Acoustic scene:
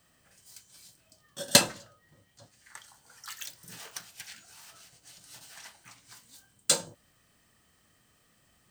kitchen